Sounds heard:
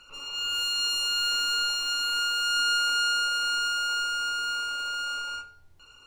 bowed string instrument, musical instrument, music